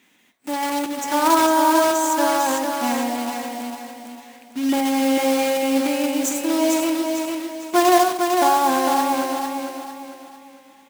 Nameless child
Another little melody I came up with. Again free for anyone to use, all I ask is that you recognize me as the writer and vocalist! Thank you :)
echo, haunting, melodic, music, Original, sad, simple, singing, song, vocals